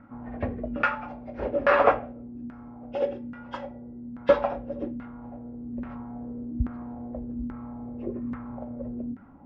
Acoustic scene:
kitchen